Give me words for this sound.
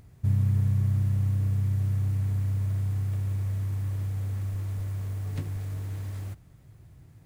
Bowed note on cello
bow, cello